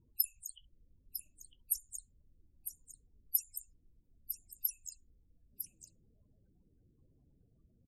13FMokroluskyT stipani listku
chatter, ticket, boat